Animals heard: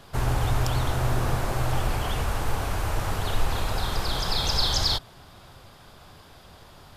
Ovenbird, Red-eyed Vireo